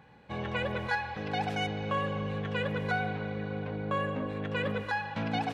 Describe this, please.
Progressive element - electronic track
Proressive element - electronic track,
DAW:Ableton live,Kontakt,silenth1.
club, synth, rave, music, house, element, techno, electronic, Proressive, sound, beat, bounce, trance